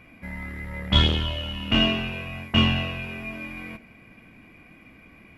hauptteil fx2
harmonies with fx for sampling.
an1-x, freehand, played, syntheline, yamaha